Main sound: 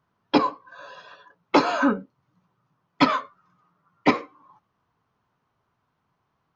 cough